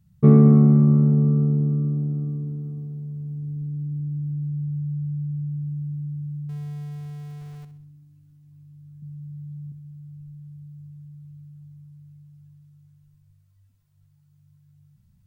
Standard open D Major 7th chord. The same as D Major except the B (2nd) string which has the 2nd fret held. Down strum. If any of these samples have any errors or faults, please tell me.
7th, acoustic, chords, clean, nylon-guitar, open-chords